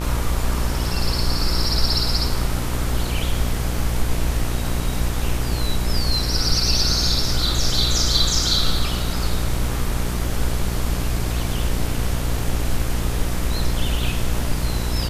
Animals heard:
American Crow, Black-throated Blue Warbler, Ovenbird, Pine Warbler, Red-eyed Vireo